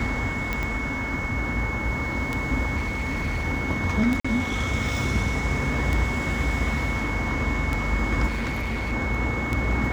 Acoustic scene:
street